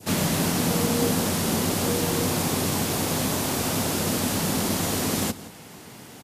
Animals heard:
Blackburnian Warbler, Mourning Dove